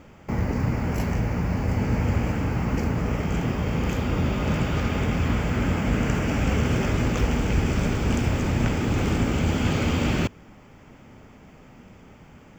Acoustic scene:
street